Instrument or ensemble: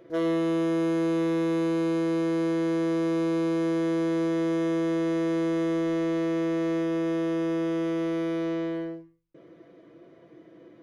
tenor saxophone